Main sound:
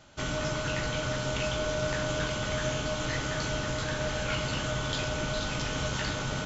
pump